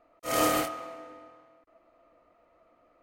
stinger robot
robot sound,
sound recorded and processed with vst
automation, machine, interface, bionic, robot, computer, space, android, droid, cyborg, robotic, game, robotics, intelligent, alien, mechanical